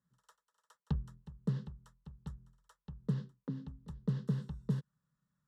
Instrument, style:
drum kit, hiphop